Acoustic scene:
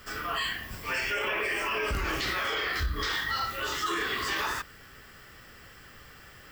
crowded indoor